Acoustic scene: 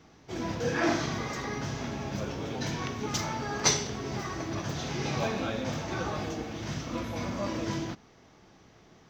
crowded indoor